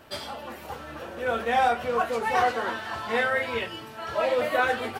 Recorded in the Field Office, a noisy Texas dive bar, full of beer drinkers and loud friends.
crowd, dive-bar, field-office, party